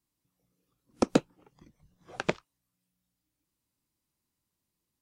Opening Case
Opening a gun box.
Recorded with a Samson M10 Microphone through a MobilePre USB Preamp|audio interface, by M-AUDIO.
box, case, gun